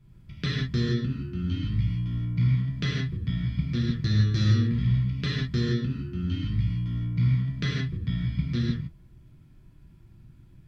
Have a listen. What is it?
SlapBass GrooveLo0p C#m 3
Funk Bass Groove | Fender Jazz Bass